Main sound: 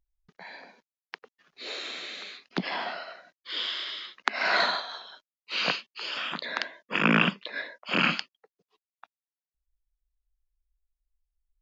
sniff